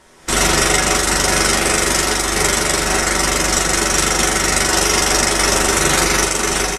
Cinema projector sound, starting and stabilizing.